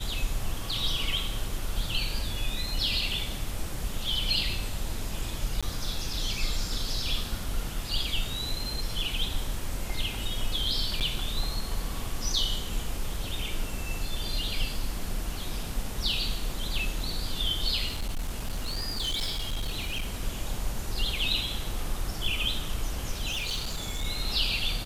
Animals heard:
Black-throated Blue Warbler, Blue-headed Vireo, Eastern Wood pewee, Hermit Thrush, Ovenbird, Red-eyed Vireo